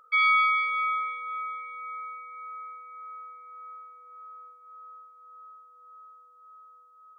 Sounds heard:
bell